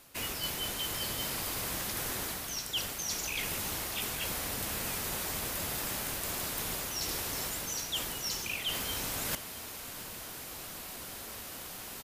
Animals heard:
Sulphur-breasted Bushshrike